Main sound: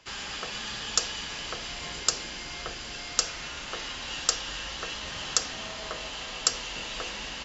valve